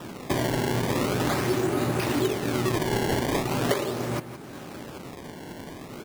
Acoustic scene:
restaurant